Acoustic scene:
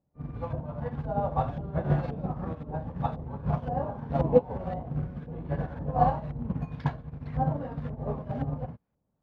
crowded indoor